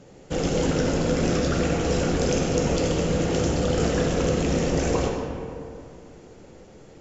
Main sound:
pump